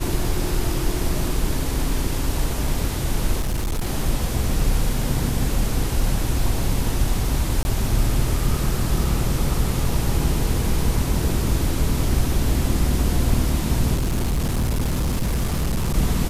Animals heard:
Dark-eyed Junco